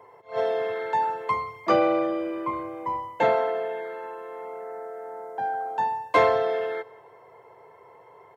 Lofi Piano Loop 80 BPM(2)
pack, piano